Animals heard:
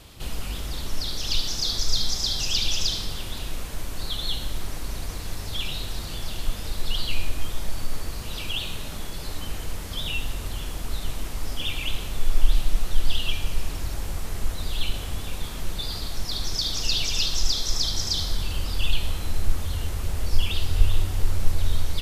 Black-throated Green Warbler, Eastern Wood pewee, Ovenbird, Red-eyed Vireo, Yellow-rumped Warbler